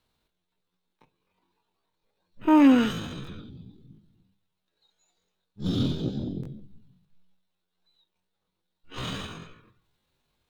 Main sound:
sigh